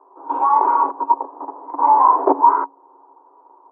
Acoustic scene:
elevator